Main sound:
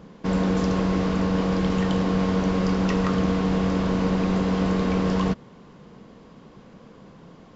pump